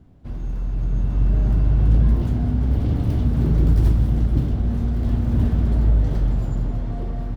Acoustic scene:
bus